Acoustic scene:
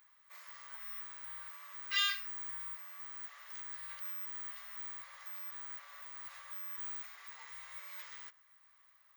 bus